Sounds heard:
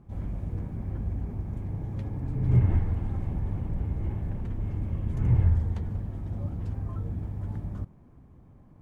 train, rail transport, vehicle